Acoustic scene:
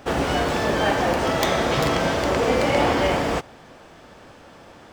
restaurant